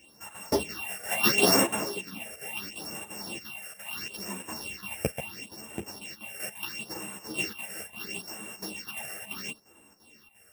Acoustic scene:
kitchen